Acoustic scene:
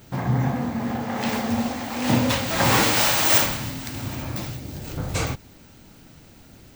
elevator